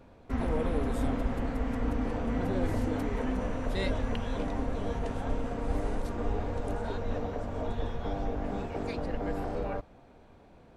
TC2000.08.Cabalen.LaRadio
Howling engines far away.
Diego (my partner at car-races, likes to chat and make friends) finally found someone to chat endless with: "The-Commentator-That-Only-Speaks-Boludeces”
A tiny drummer (thanks ERH) or a butterfly trapped inside (thanks HammerKlavier) my telephone
car, field-recording, male, race, signal, sound, speech, zoomh4